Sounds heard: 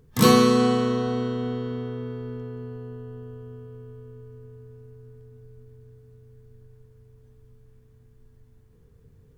acoustic guitar, guitar, plucked string instrument, musical instrument, music